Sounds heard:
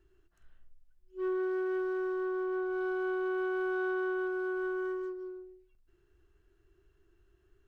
wind instrument and woodwind instrument, musical instrument, music